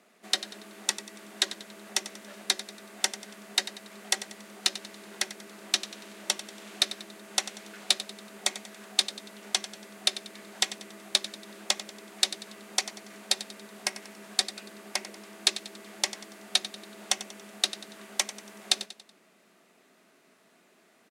Seinäkello, tikitys, käynti / Clock on the wall ticking steadily (Schmeckenbecher)
Kello käy tasaisesti. (Schmeckenbecher)
Paikka/Place: Suomi / Finland / Nummela
Aika/Date: 23.05.1992